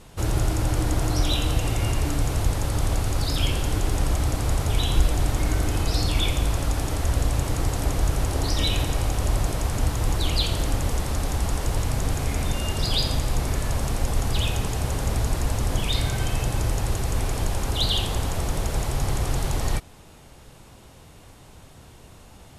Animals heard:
Red-eyed Vireo